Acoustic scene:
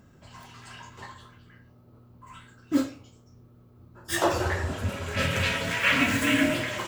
restroom